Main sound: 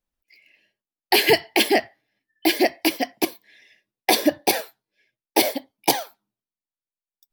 laughter